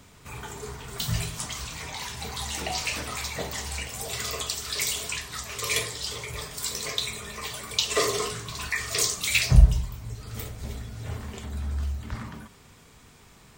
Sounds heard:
running water